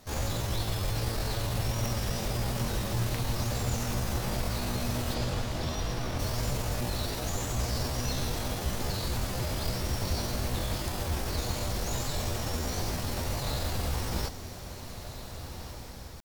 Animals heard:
Eastern Wood-Pewee, unidentified bird